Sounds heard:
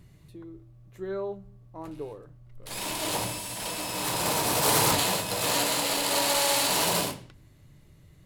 drill, power tool, tools